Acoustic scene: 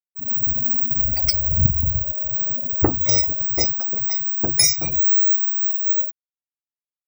kitchen